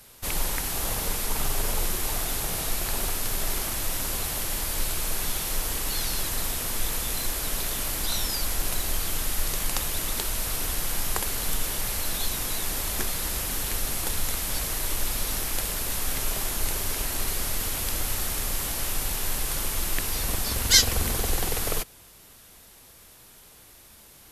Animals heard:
Eurasian Skylark, Hawaii Amakihi